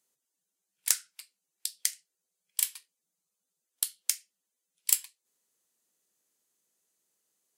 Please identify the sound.
Random clicks from a Colt 45 replica.